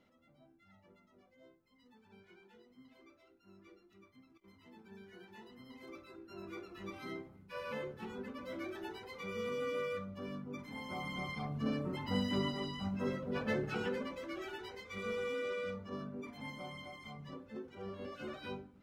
Violano Virtuoso - Self Playing Violin and Piano
This beautiful instrument was built for the World Fair (Exposition Universelle) in 1900. It is was a privilege to be able to record.